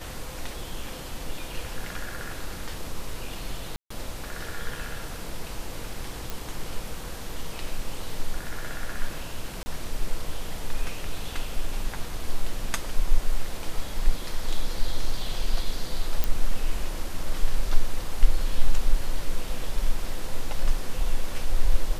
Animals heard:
Downy Woodpecker, Ovenbird, Red-eyed Vireo